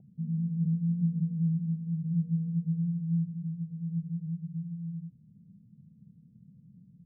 a synthetic whistle in the dark.
abstract, effect, electronic, sci-fi, sfx, sound-effect, soundeffect